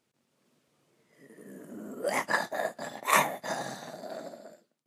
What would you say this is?
Creature sound
beasts, creature